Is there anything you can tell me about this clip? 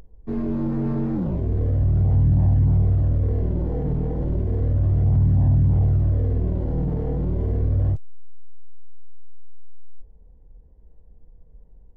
Darkened sound #3
A dark drone, useful as a pad or a sound texture that can be mixed and further manipulated
drone, synth